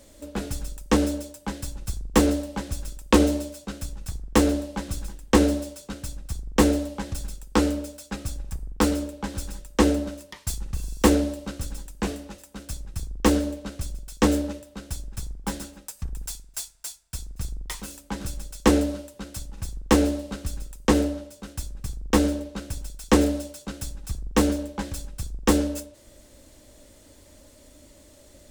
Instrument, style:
drum kit, latin